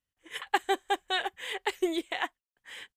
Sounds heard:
chuckle and chortle, giggle, laughter, human voice